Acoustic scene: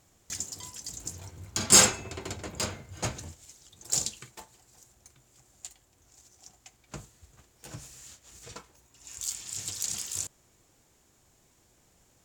kitchen